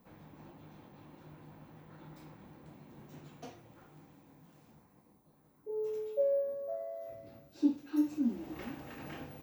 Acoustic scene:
elevator